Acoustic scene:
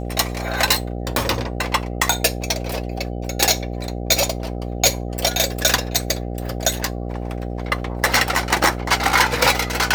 kitchen